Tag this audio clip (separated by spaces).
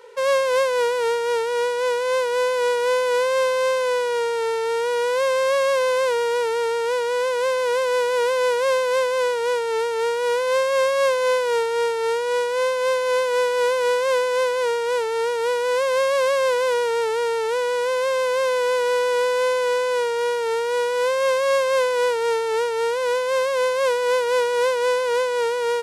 bee buzz mosquito synth